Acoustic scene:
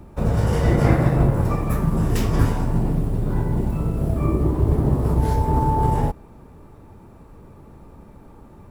elevator